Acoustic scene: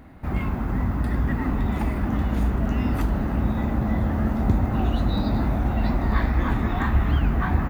park